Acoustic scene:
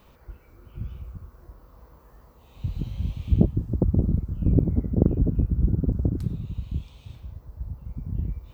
residential area